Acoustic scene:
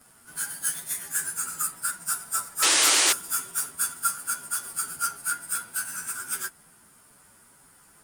restroom